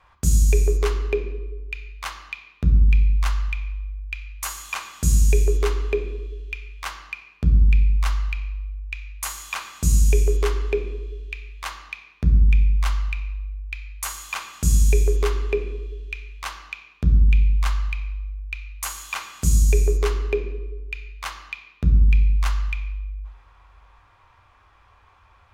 TR-808 Beat 2 xBPM
TR-808 track from a song I wrote. There are some silent bars. Enjoy!
127, 127bpm, 4, beat, bpm, electronic, equals, good, house, plus, snapple, snickerdoodle, tr-808